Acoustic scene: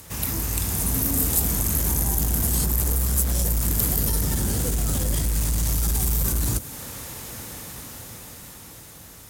residential area